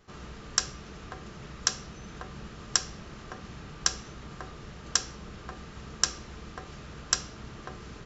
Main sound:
valve